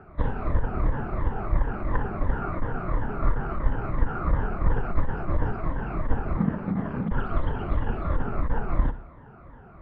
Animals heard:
American Crow, Blackburnian Warbler, Purple Finch, Red-eyed Vireo